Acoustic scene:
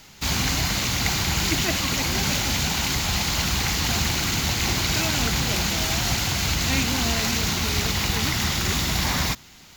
park